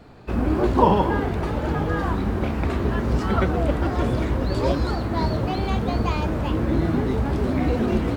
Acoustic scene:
residential area